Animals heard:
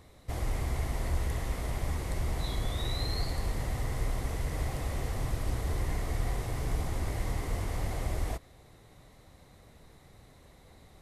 Eastern Wood-Pewee